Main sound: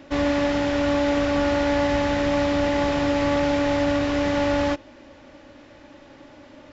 fan